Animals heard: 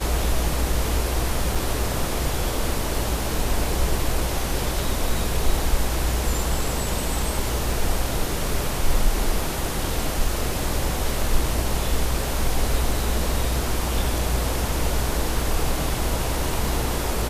Golden-crowned Kinglet